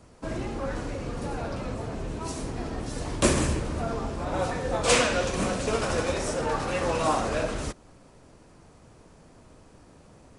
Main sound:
speech